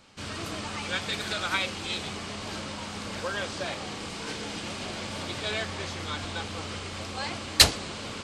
A man hails a cab for his wife and daughter while he trudges on outside the Natural History Museum on the National Mall in Washington DC recorded with DS-40 and edited in Wavosaur.